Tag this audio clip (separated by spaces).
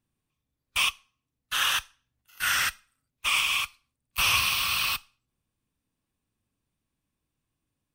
aero air burst spray spraycan